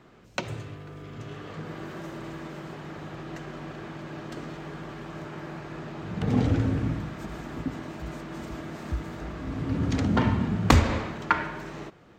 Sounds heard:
microwave, wardrobe drawer open close